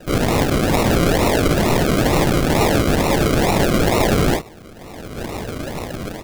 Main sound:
guitar